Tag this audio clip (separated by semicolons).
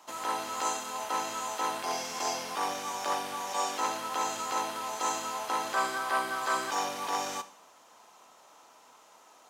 Amiga; Amiga500; bass; cassette; chrome; collab-2; Loop; Sony; synth; tape